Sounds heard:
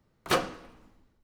microwave oven, domestic sounds and home sounds